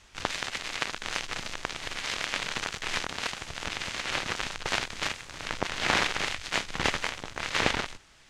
VINYL NOISES 3
vinyl record noise
quasi